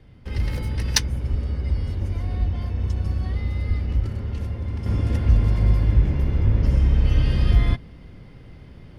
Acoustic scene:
car